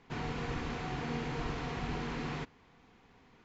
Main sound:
fan